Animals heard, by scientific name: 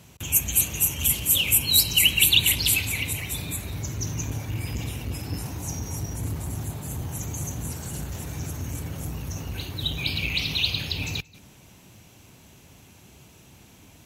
Yoyetta celis